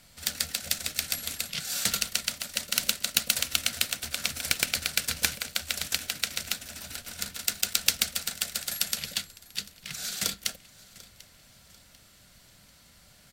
manual typewriter some end returns